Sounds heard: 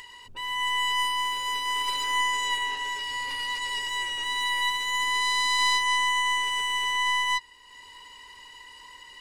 bowed string instrument, musical instrument, music